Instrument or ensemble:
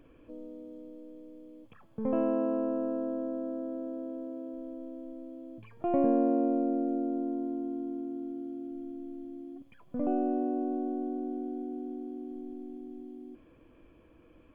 electric guitar